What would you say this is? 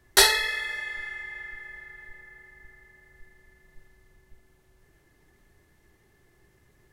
ride bell 2
Individual percussive hits recorded live from my Tama Drum Kit